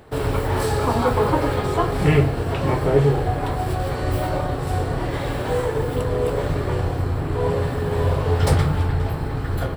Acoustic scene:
elevator